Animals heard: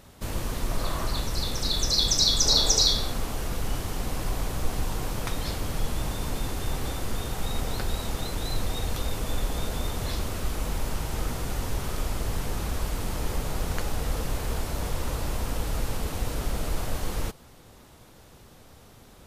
Ovenbird, Unknown